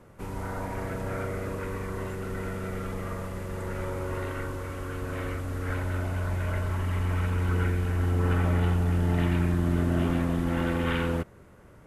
A single prop passenger plane takes off from the private jet center attached to an international airport.
aircraft, airplane, passenger-plane, plane, propeller, single-prop, take-off